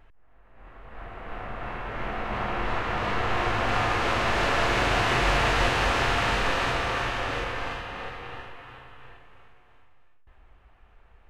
Worrying Transition
The rattle of a nerf gun reloading (own recording, see my other sounds) stretched reverb-added and eq-bass-boosted until it became something sinister.
Recorded with Zoom H2. Edited with Audacity.
cinematic, effect, epic, film, horror, scare, scary, sinister, tension, transient